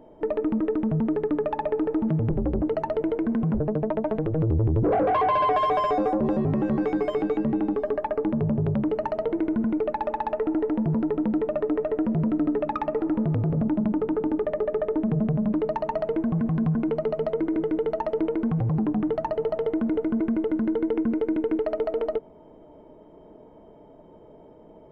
Mini Sequence FM
A Fast Sequence on a doepfer modular
FM -> VCA -> Waveshaping -> lopass gate
Spring Reverb
Bell, doepfer, FM, Modular, Noise, noodle, sequence, Synth, synthesis, Synthetic, Synthetizer, west-coast-synthesis